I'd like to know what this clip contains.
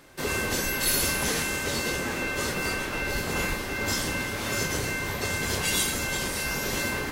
Freight Train Crossing
A perfect “freight train passing” sequence. A complete approach and departure starting with crossing alarm, and a few train whistles growing in loudness. The train was about 80 cars long. Listen all the way to the end to hear the bell stop as the train passes into the distance. Listen carefully and you can also hear the traffic blocking arm rising up. I got lucky here. I was in just the right place at the right time. Recorded on a Zoom H2 in Fort Langley, British Columbia, Canada.